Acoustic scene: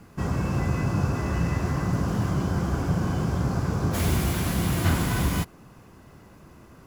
subway